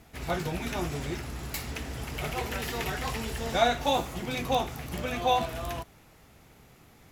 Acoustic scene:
crowded indoor